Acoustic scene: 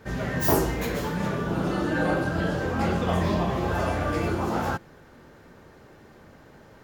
crowded indoor